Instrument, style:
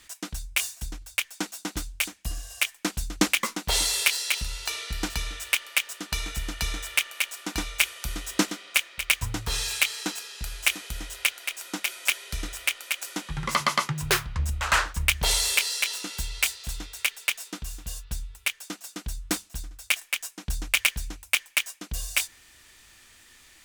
drum kit, latin